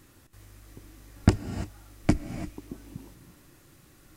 Hitting sound effect! :D
punch, hitting, hit